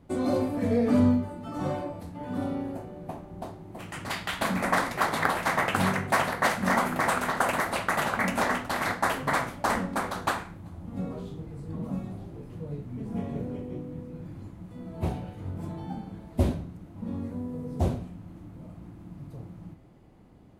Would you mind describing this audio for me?
STE-017-fadovadio
Fado vadio in an bar(tasca) in the Alfama district of Lisbon.
bar, fado, field-recording, lisbon, portuguese, singing, soundscape, tasca